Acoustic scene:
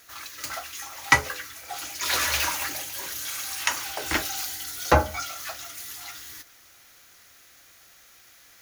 kitchen